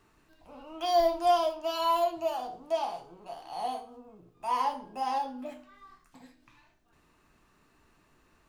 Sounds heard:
speech, human voice